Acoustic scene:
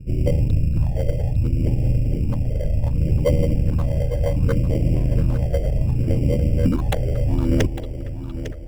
car